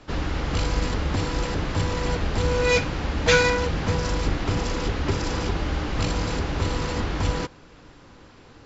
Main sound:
slide rail